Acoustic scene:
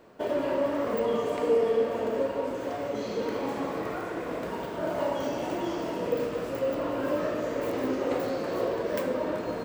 subway station